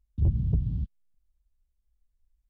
A heartbeat sound from my Triton. Check out my Industrial muSICK "Gears Of Destruction"
heartbeat, horror, organic